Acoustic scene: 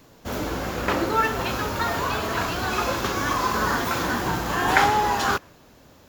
restaurant